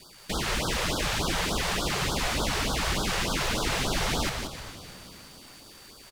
Moog Minimoog Pink Noise
Just plain noise. Use this to modulate analog gear or similar.
minimoog, moog, noise, pink